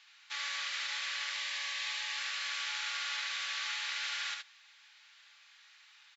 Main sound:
fan